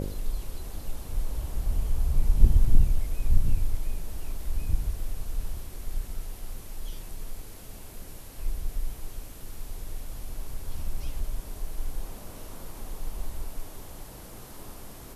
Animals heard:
Hawaii Amakihi, Red-billed Leiothrix